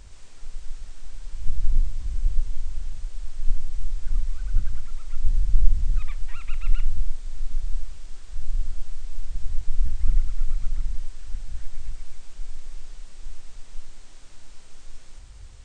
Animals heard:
Band-rumped Storm-Petrel